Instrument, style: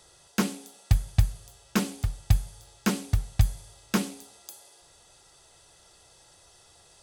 drum kit, rock